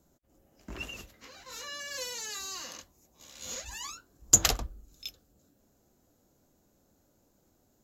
Opening and closing door